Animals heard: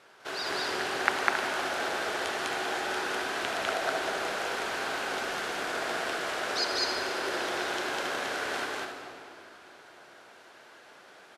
Hawaii Amakihi